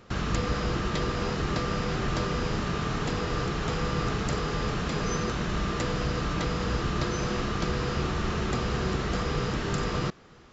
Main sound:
slide rail